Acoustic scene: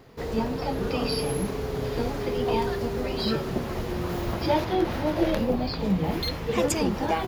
bus